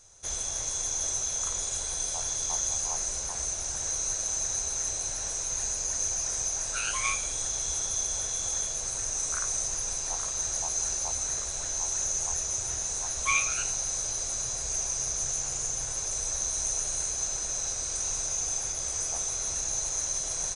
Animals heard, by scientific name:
Boana albomarginata, Phyllomedusa distincta